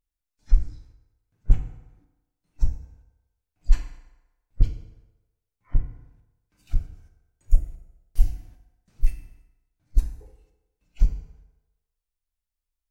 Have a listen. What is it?
dh woosh collection
I whipped a plastic ruler in front of my microphone. Wasn't as cartoony as I wanted, but I did what I could. Is there a way to make it sound more cartoony?